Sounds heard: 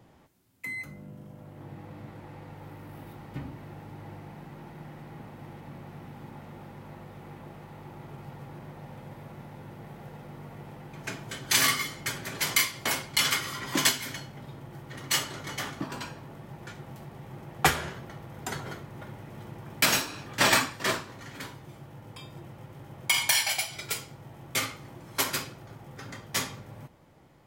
cutlery dishes, microwave